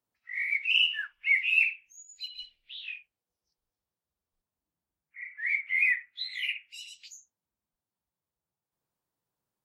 Common Blackbird 13 seq
Blackbird spring song, H4 recording, denoising with audacity.
nature, birdsong, H4, blackbird